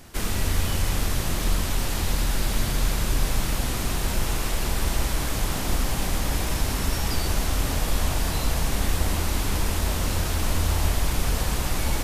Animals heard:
American Robin, Black-throated Green Warbler